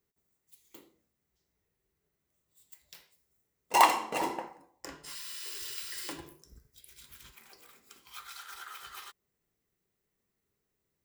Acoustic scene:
restroom